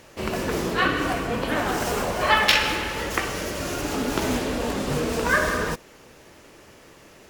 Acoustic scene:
crowded indoor